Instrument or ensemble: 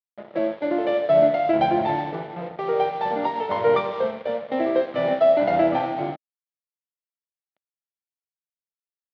solo piano